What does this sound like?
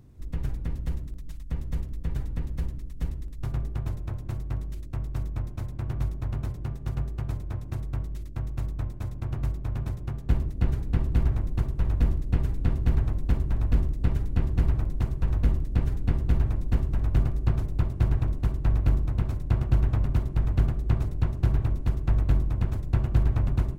Music made 100% on LMMS Studio. Instruments: Brushes, bassdrum acoustic, tons.
I had to redo the music, because the first version had the volume of badly regulated instruments. I hope this time is better.